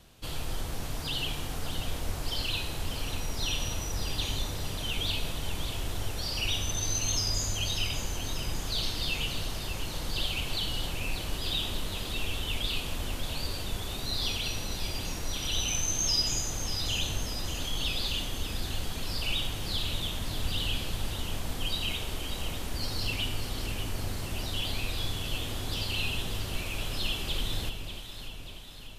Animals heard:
Black-throated Green Warbler, Eastern Wood pewee, Red-eyed Vireo, Scarlet Tanager